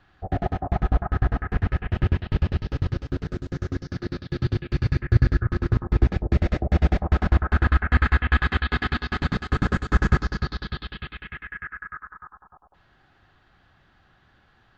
150 ahhh loop
I created this in Sony Acid with an ahh string from Alchemy VST, the sequenced beat-like ahh's were created by knocking the volume on and (nearly) off to a sequence that sounds great over beats. Created for the continuum 4 project which can be visited here:
loop, acid, 8bars, bars, 150, 150-bpm, 8, angels, sequenced, continuum4, ahh, volume, gate, 150bpm, continuum-4, sony, alchemy, strings, choir, bpm